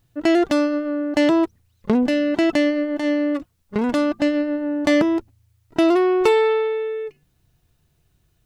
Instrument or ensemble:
acoustic guitar